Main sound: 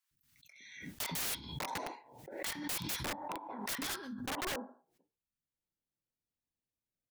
throat clearing